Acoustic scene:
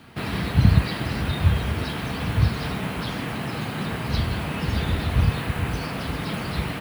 park